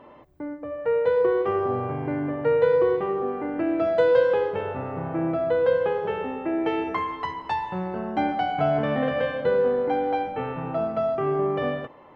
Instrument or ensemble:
solo piano